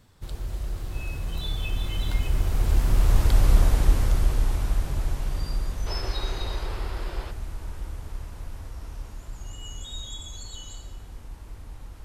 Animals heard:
Black-and-white Warbler, Hermit Thrush